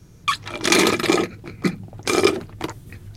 Microfone Superlux 360 modelo CMH8D
Fonte: Canudo de plástico e água
Gravado para a disciplina de Captação e Edição de Áudio do curso Rádio, TV e Internet, Universidade Anhembi Morumbi. São Paulo-SP. Brasil.